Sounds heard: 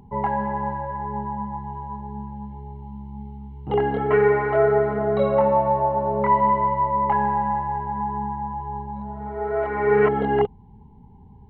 piano, keyboard (musical), musical instrument, music